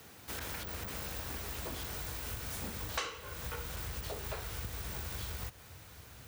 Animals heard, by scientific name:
Leptophyes boscii